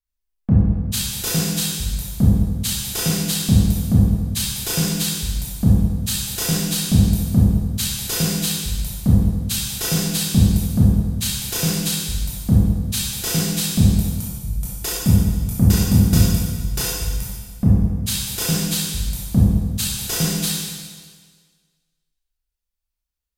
alger-drums
full drums of Alger (Instrumental)
alger, b23, bnc, drums, salpov